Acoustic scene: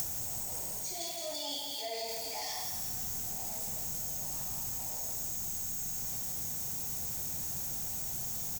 subway